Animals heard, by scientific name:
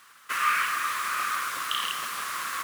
Leptophyes punctatissima